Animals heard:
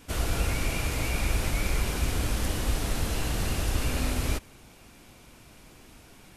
Tufted Titmouse